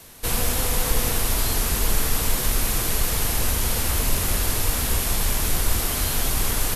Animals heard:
Hawaii Amakihi